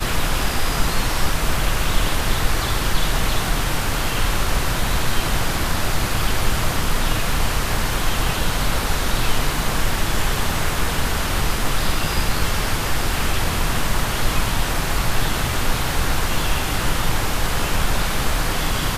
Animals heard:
Black-throated Green Warbler, Ovenbird, Red-eyed Vireo